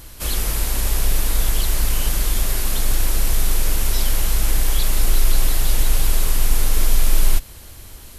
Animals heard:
Hawaii Amakihi, House Finch